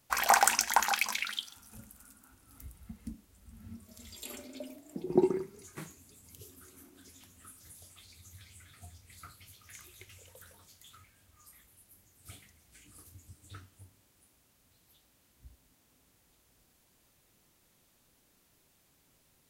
Recording of a tap pouring water, very satisfying sound.
Captured using a Shure Motiv MV88.
Processed using iZotope RX Denoise.